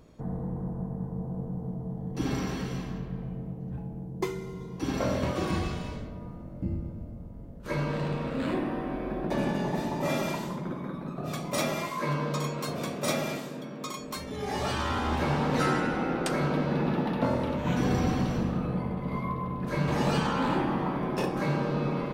Piano Dust 1
idm, soundscape, ambient, glitch, piano